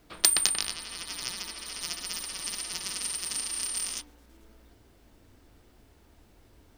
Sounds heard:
coin (dropping), domestic sounds and home sounds